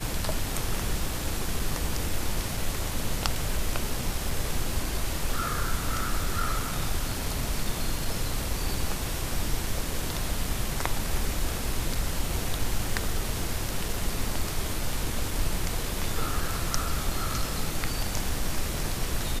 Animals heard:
American Crow, Winter Wren